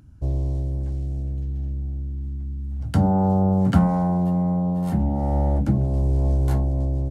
Double bass upright bass - Dark- ambient
Double bass upright bass - dark ambience madness
dark, Double, upright